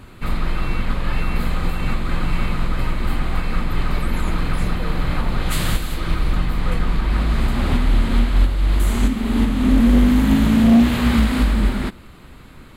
Moorgate - Bus arriving at stop